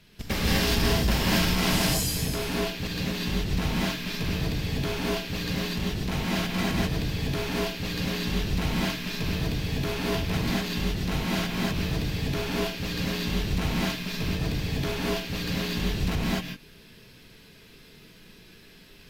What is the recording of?
Breakbeat sequence Jungle & (distorted, brutal) Amen break- 41 [40 + end] bar - 96 BPM (no swing)
Made with Free Tuareg 1.5 and Cool Edit Pro 2.1.
This breakbeat sequence includes the hot pants break* and the amen break** (besides the four crashes added after exporting from Tuareg, mixed with Cool Edit Pro 2.1). I applied some cuts and two distorsion levels to the last one (I always loved to distort breakbeats). I made it several years ago, I think originally at 120 BPM or 140 BPM... but I wanted to check out how does it sounds at 96 BPM and I liked. Anyway, this is acid-sized (its duration is exactly 41 bars at 96 BPM), so you can change the speed to any BPM you want.
Custom scratching: Fiverr
beat, bigbeat, break, breakbeat, breaks, distort, groovy, hard, hardcore, phat, thick